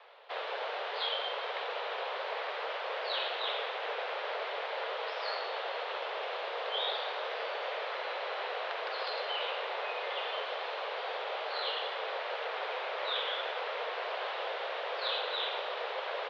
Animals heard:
Black-throated Green Warbler, Blue-headed Vireo, Hermit Thrush